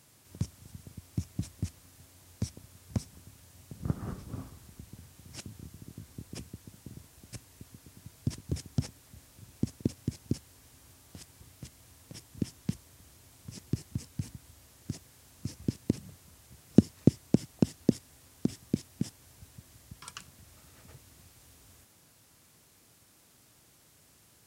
Me tapping a series of objects on a block of heavy, toothy paper. A pencil eraser, metal nail file, empty straw wrapper, a metal hole-punch, and a crinkled wadded up paper.